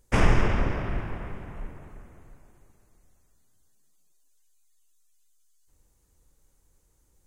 Something very mechanical sliding in a hangar
close, door, echo, fx, mech, mechanical